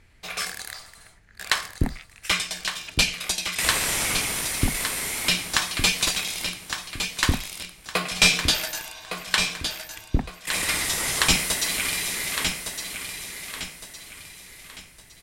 String Mouse
mouse, string, toy